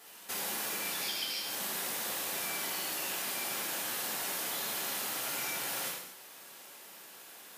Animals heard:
Rattling Cisticola, Sulphur-breasted Bushshrike